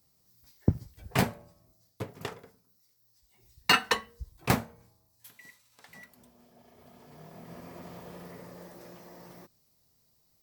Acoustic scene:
kitchen